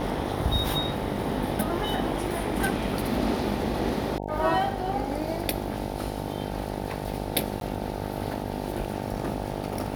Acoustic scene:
subway station